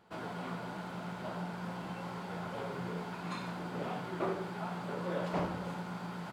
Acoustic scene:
cafe